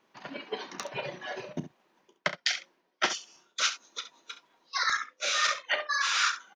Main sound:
sneeze